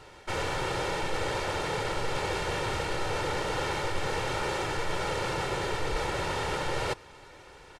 River Rapid Vinstrommen 1
Recording of Vinstrommen in the river Voxnan in Sweden with very high water level.
Equipment used: Zoom H4, internal mice.
Date: 15/08/2015
Location: Vinstrommen, Voxnan, Sweden
Rapid, River, Stream, Water, White-Water